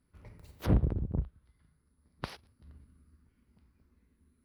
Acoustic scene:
elevator